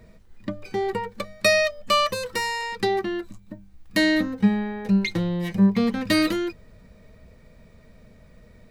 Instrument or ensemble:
acoustic guitar